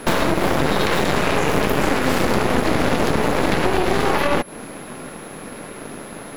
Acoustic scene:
subway station